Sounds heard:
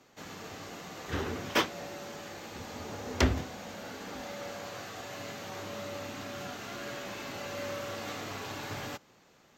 vacuum cleaner, wardrobe drawer open close